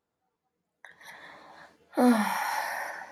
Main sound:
sigh